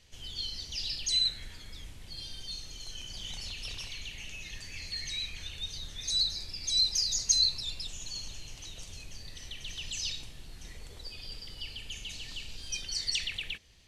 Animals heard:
Apapane, Chinese Hwamei, Iiwi, Omao, Warbling White-eye